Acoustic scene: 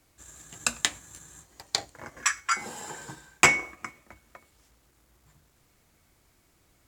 kitchen